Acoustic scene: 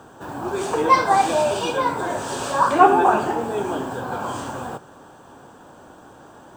residential area